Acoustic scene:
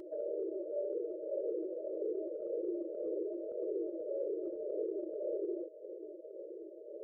cafe